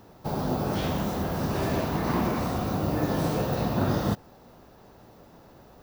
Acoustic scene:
elevator